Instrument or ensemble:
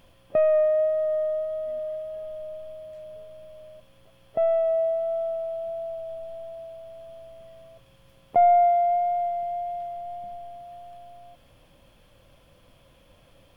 electric guitar